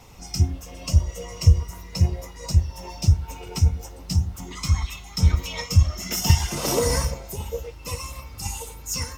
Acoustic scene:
car